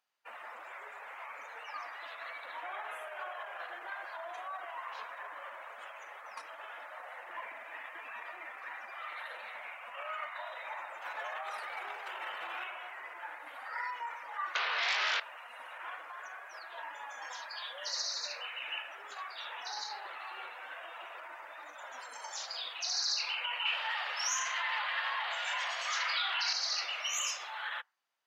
ambient sound street outside
ambiance, ambience, ambient, atmosphere, background, background-sound, field-recording, general-noise, noise, outside, sound, soundscape, street